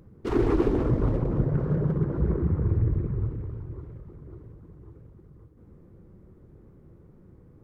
synthetic thru orangator, sortof a mix of ocean waves and thunder, another ambient that I haven't found a use for yet.
rain, watery, sea, ambient, atmospheric, orangator, synthetic, thunder